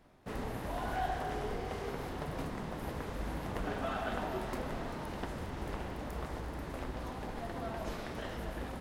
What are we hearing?
Pague, Staro Mesto, City Center part.1
Prague city center recorded with Zoom H-1 on 21th December 2013.